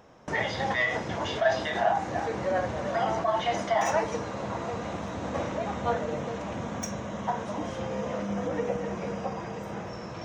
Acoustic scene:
subway